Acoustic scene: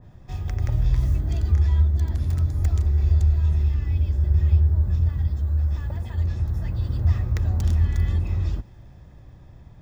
car